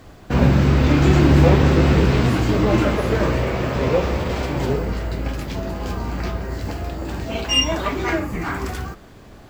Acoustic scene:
crowded indoor